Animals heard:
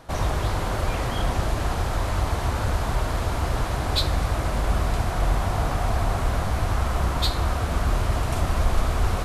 Red-winged Blackbird